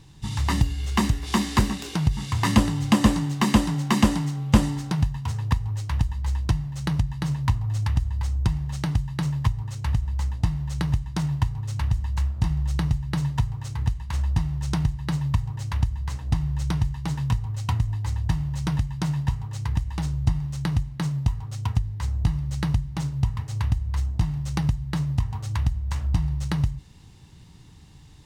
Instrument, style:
drum kit, latin